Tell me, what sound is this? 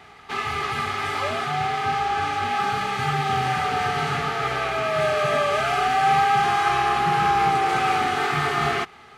huelga banco de chile 04 - a punto de marchar con batucadas y sirenas
vuvuzelas in crecendo
sirenas de megáfono
pitos
batucada
animador avisa el comienzo de la marcha
se tapa en vuvuzelas
banco, crowd, huelga, people, protesta, santiago, sirenas